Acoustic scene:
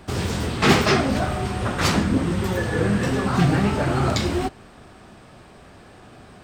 restaurant